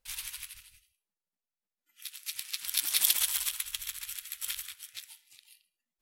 I needed a rattle-snake sound for a tracklay so recorded myself shaking my salt and pepper grinders. Considering I recorded this on a stereo mic in the bedroom of my two-bed flat, I think it came out pretty well!
This is the processed version, which has been through noise reduction and high-pass filtering (soft cut off begins somewhere around 200Hz).